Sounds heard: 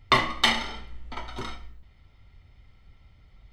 dishes and pots and pans, domestic sounds and home sounds